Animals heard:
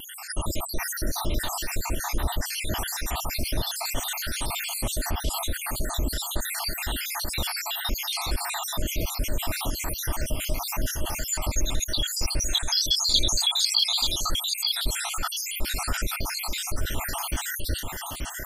American Crow, Blackburnian Warbler, Brown Creeper, Eastern Wood pewee, Ovenbird, Red-eyed Vireo, Wood Thrush